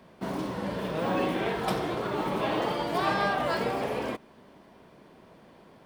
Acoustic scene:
cafe